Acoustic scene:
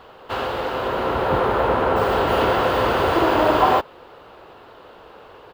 subway station